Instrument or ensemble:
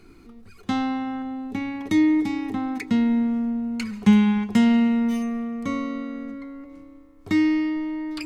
acoustic guitar